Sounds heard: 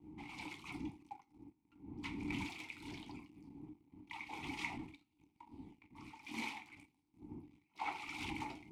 bathtub (filling or washing), water, liquid, domestic sounds and home sounds